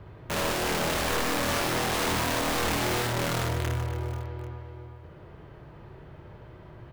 BflatEflat-PulseLongADSR
Pulse made on Roland Juno-60 Synthesizer